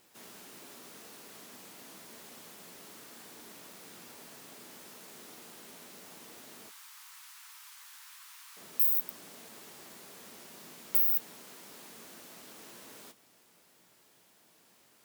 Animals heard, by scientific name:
Isophya modestior